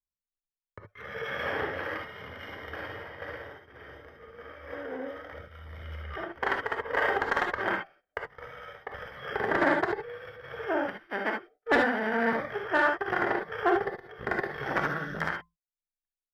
Giant Fan Scraped With Contact Mic
The sound of a homemade uncoated piezo-contact mic being rubbed against a giant fan. Sounds kind of creepy and weird, and the rubber around the edge of the mic caused it to bounce and make a bouncy kind of sound. Neat! Zoom H4N.
scrape, rubbery, piezo-contact-mic, creepy, scratch, whine, giant-fan, weird, rub